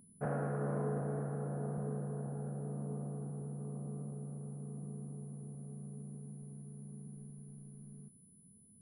Asian Gong
Recorded this in my school band room
China, Korea, Instrument, India, Drums, drum, Thailand, Asia, Japan